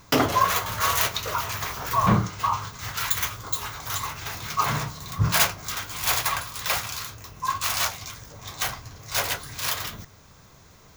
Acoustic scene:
elevator